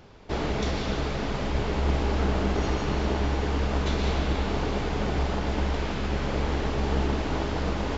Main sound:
fan